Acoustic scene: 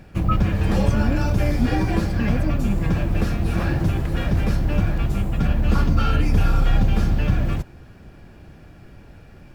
car